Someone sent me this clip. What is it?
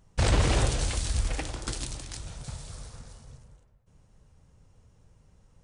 Grenade Fire Eplosion 01
Synthetic Sound Design, Created for an FPS shooter.
Credits: Sabian Hibbs Sound Designer
:Grenade Launcher FPS:
Action, effects, fire, Firearm, FX, Grenade, Gun, gunshot, Launcher, SFX